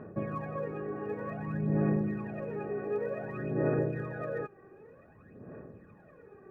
Once upon a time, this was some nice chords from my Rhodes. But now it is a granular drone mess.
atmosphere, ambient, drone, rhodes